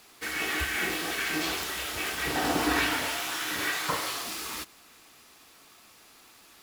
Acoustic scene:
restroom